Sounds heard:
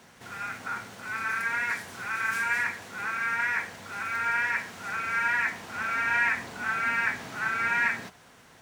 rain, frog, water, wild animals, animal